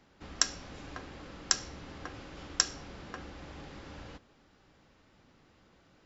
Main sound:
valve